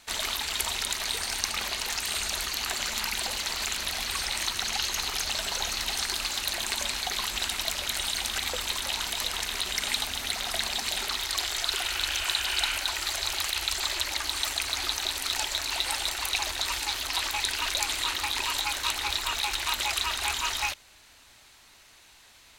Creek-BoykinSprings-Mst1-1644
Recorded on June 11, 2010 at Boykin Springs park in East Texas at dusk. Used 2 NTA1 mics with a Marantz PMD661 recorder. 120 degree mic spacing, 20 centimeters apart, about 18 inches off ground in the middle of a 10-15 foot wide creek. The water you hear was maybe 2 inches deep at most, flowing over a grooved-out sandstone creek-bed. Thick foliage on both banks, to my left and right, consisting mostly of honeysuckle. Towering, 100+ foot pine trees overhead. Plenty of mosquitoes. Not a stitch of a breeze. About 95 degrees in the shade at sunset with a heat index of 105, roughly 80-90% humidity. Tried to set up an equilateral triangle between mics and creek-bed to prevent any angular/geometric distortion in stereo image during playback (in other words, what you hear at 45 degrees to your right/left with only your ears also shows up at 45 degrees to the right/left in the stereo image of your finished recording, as opposed to ending up too close to the center or too far to the outside).
creek, water, birds, boykin-springs, cicadas, stream, running-water, sounds-of-summer, crickets, summer, frogs, summer-evening-sounds